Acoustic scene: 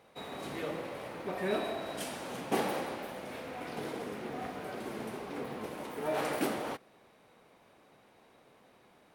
subway station